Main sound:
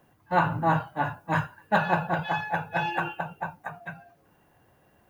laughter